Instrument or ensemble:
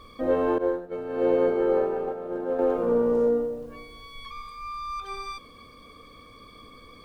wind octet